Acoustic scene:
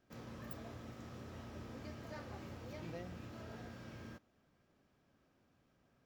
cafe